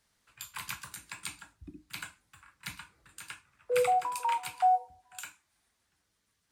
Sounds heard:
keyboard typing, phone ringing